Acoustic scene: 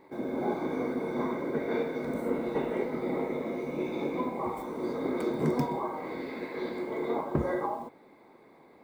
subway